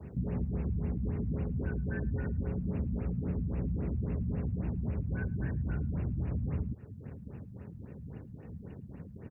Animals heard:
Long-tailed Manakin